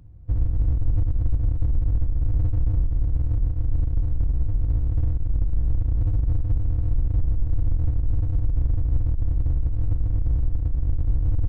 11 LFNoise1 200Hz
This kind of noise generates linearly interpolated random values at a certain frequency. In this example the frequency is 200Hz.The algorithm for this noise was created two years ago by myself in C++, as an imitation of noise generators in SuperCollider 2.
ramp, frequency, noise, linear, low, interpolation